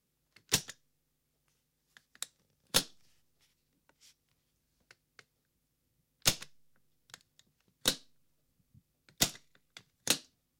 Those clips on eachside of a suitcase by which you open them up. i open and close them several times